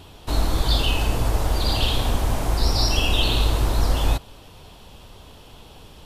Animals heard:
Eastern Phoebe, Red-eyed Vireo